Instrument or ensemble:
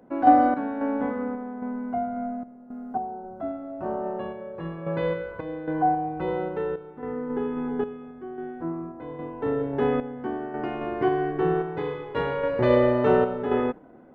solo piano